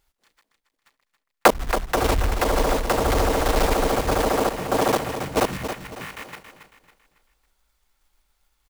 Abstract Amp Glitch (processed & reversed guitar effect)
abstract, amp, delay, glitch, guitar, processed, reverse